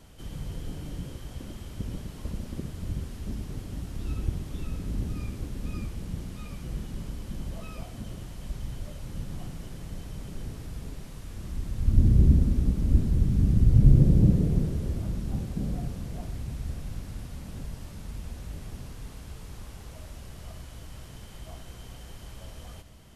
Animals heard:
Brown Jay